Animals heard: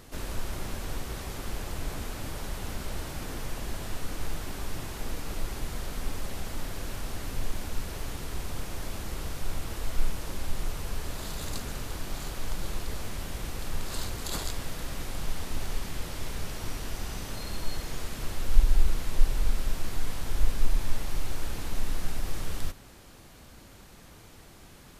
Black-throated Green Warbler